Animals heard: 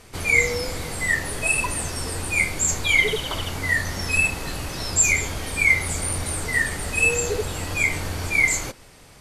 Andean Motmot, Chestnut-capped Brushfinch, Golden-faced Tyrannulet, White-tipped Dove, Yellow-backed Oriole